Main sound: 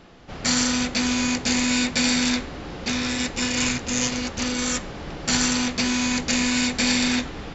slide rail